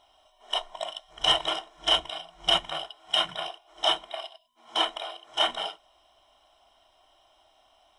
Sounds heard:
tools